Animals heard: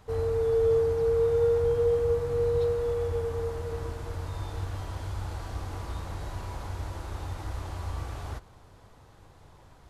Black-capped Chickadee